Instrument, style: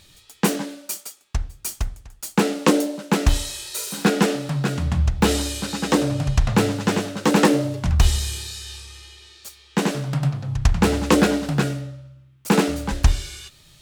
drum kit, hiphop